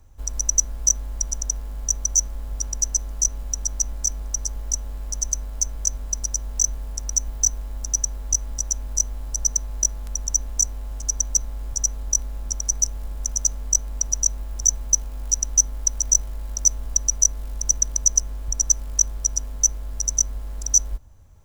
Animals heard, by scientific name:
Zvenella geniculata